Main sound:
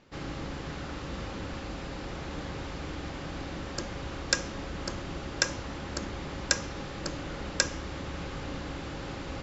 valve